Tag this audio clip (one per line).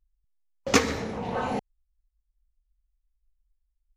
beverage
can
drink
soda
tin-can
trash